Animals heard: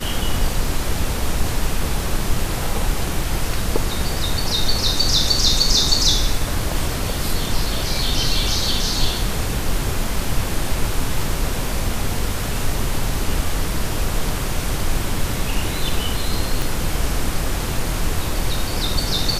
Ovenbird, Swainson's Thrush